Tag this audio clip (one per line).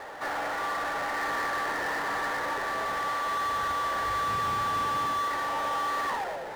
class
sound